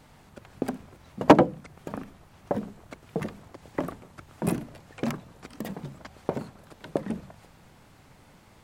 Footsteps with boots on sand to a wood walkway next to a beach.